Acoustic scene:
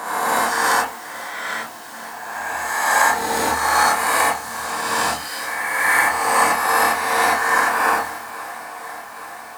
kitchen